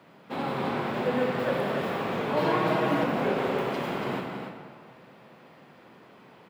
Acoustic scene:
subway station